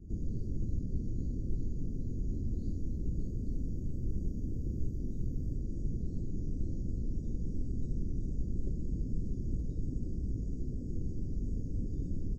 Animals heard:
Cinereous Tinamou, Hauxwell's Thrush